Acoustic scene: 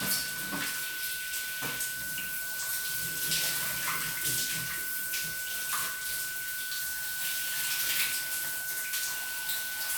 restroom